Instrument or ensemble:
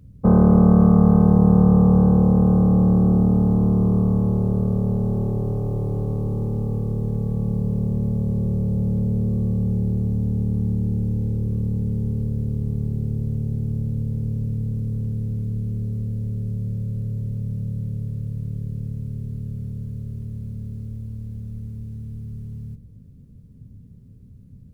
grand piano